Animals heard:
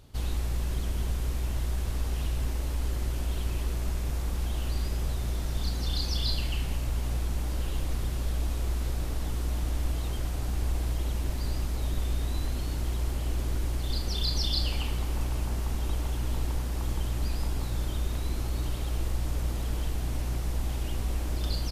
Eastern Wood pewee, Mourning Warbler, Red-eyed Vireo